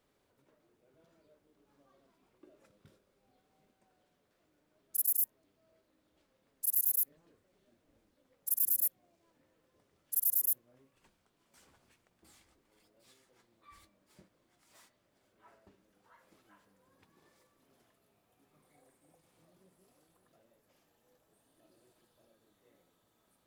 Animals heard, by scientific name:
Ephippiger diurnus